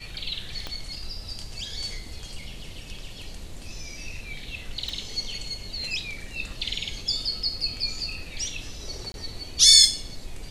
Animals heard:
Apapane, Hawaii Amakihi, Hawaii Creeper, Iiwi